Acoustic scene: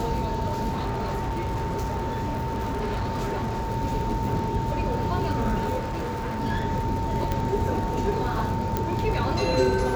subway station